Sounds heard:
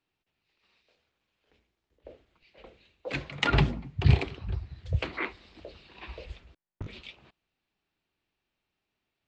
door open close, footsteps